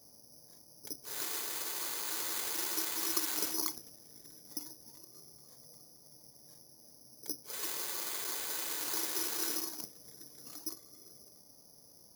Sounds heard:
water tap and faucet, domestic sounds and home sounds